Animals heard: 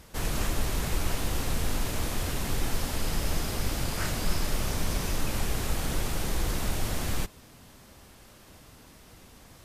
Black-throated Blue Warbler, Pine Warbler